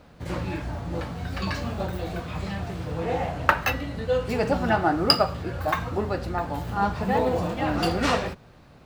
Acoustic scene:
restaurant